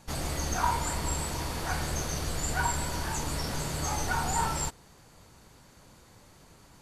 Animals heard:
Chestnut-capped Brushfinch